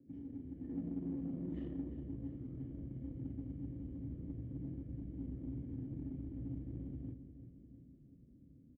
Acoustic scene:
elevator